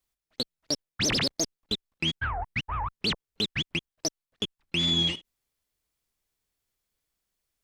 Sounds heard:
scratching (performance technique), musical instrument, music